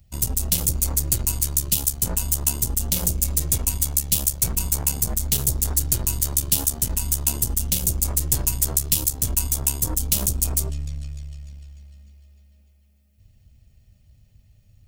Sakura E-Keys (Intro)
Putting the notes of an electric keyboard on a very low frequency and some heavy kicks will give you this. It sounds pretty cool in my opinion as it was done using the Sakura-plugin on FL Studio, which is mostly used for more traditional (also Asian) sounds.
Made using FL Studio
bass, beat, clumsy, drums, intro, wobble